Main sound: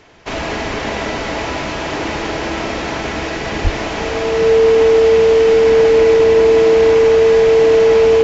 fan